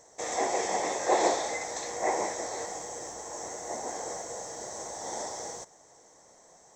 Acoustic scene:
subway